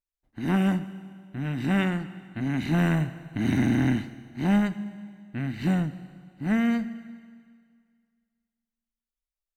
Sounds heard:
human voice